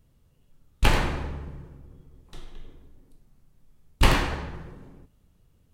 BANG ON DOOR
Banging on a Fiber bathroom door. Bathroom reverberate. Recorded on Zoom H4N Pro
bang, knock, pound, Impact, Boom, Hit